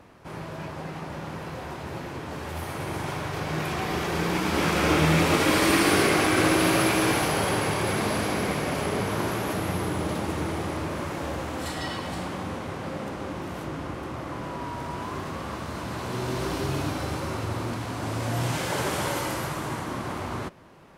Traffic Queen and Dufferin
recorded on a Sony PCM D50
xy pattern